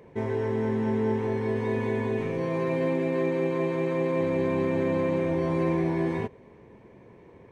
Awesome Emotional Piano 2
journey, movie, awesome, drama, orchestral, cinematic, tear-jerking, piano, film, emotional, dramatic, sad